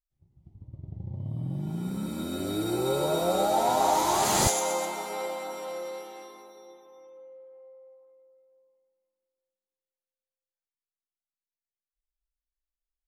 Trailer hit 7
Cinema FX
What you hear is an alto saxophone with some other sounds processed in Logic.
boom, cinema, design, effect, effects, film, fx, garage, hits, sound, woosh